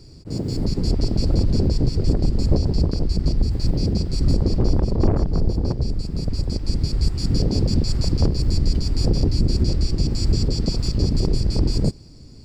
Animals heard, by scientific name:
Cicada orni